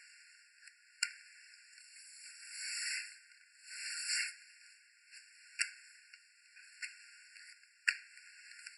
Poner manos en mesa de madera
Table, Wood, Hands